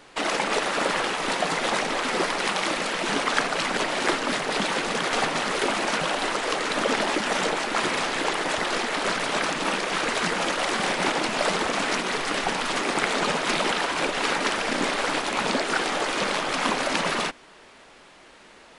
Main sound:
stream or river